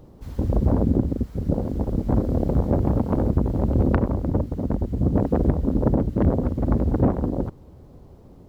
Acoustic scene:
park